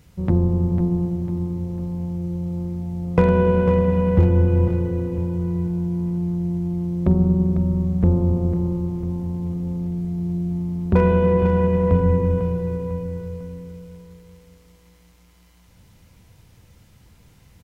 Circuit 7 - Keys 1
Synth Keys Loop
124 BPM
Key of F Minor
dance, portland, sample, evolving, oregon, downtempo, electronica, lofi, hardware, beat, synthesizer, noise, electronic, bass, industrial, digital, synth, ambient, analog, psychedelic, loop, music, percussion